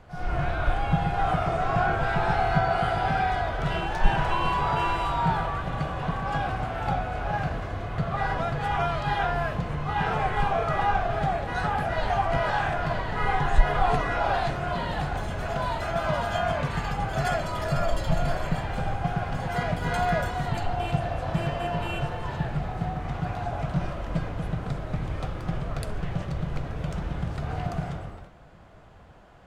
Celebration after Pittsburgh Penguins hockey game.